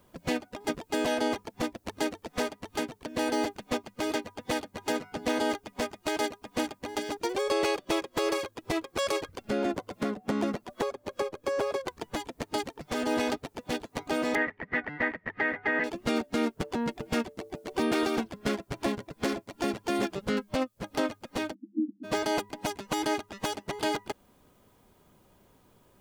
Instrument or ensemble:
acoustic guitar